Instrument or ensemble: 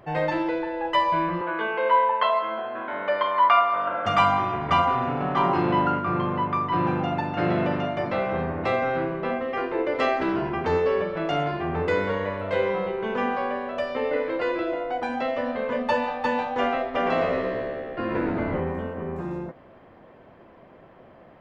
solo piano